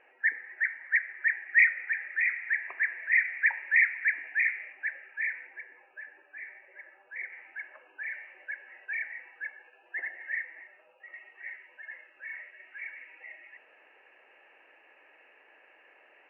bee-eater.single
Single bee-eater singing. Background of cycadas filtered out /abejaruco solitario, tras filtrar el fondo de chicharras